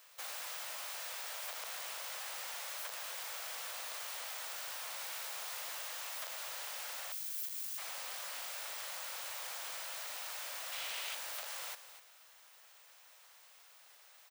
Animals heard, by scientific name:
Poecilimon macedonicus